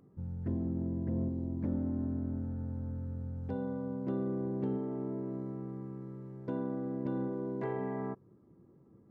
Lofi Downtempo Keyboard / Rhodes Loop Created with Korg M3
80 BPM
Key of C Major
Portland, Oregon
May 2020
80BPM, digital, keyboard, korg, loop, rhodes